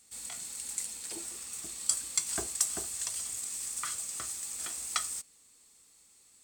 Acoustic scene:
kitchen